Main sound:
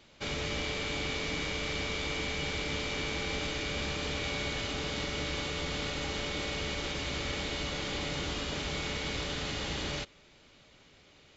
pump